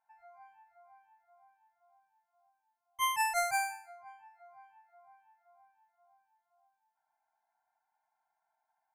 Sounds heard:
ringtone, telephone, alarm